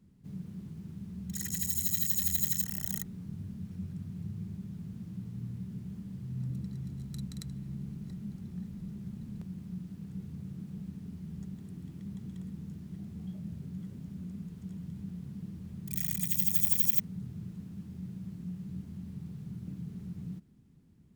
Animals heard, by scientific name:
Parnassiana parnassica